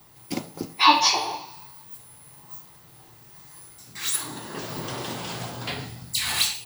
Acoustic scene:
elevator